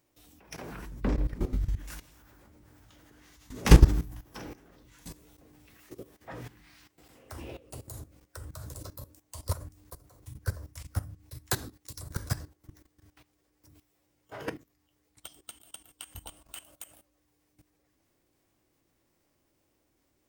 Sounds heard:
keyboard typing, window open close